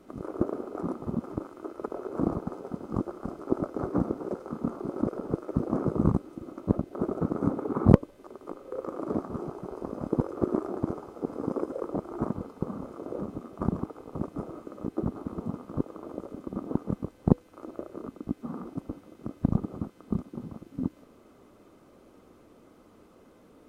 Simply rotating a small pepper mill
home, kitchen, cooking, food